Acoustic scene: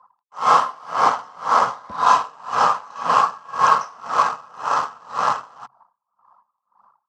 park